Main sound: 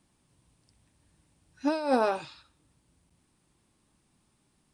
sigh